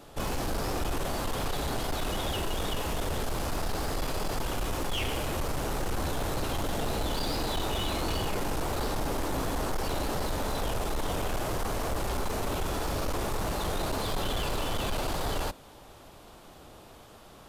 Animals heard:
Black-capped Chickadee, Eastern Wood pewee, Pine Warbler, Red-breasted Nuthatch, Red-eyed Vireo, Veery